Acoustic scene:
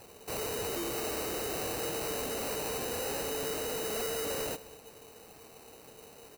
subway station